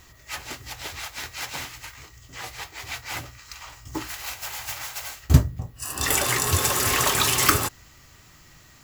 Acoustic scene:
kitchen